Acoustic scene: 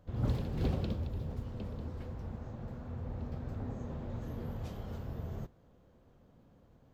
bus